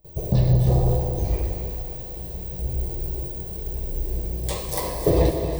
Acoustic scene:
elevator